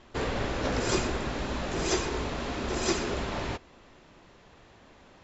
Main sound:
slide rail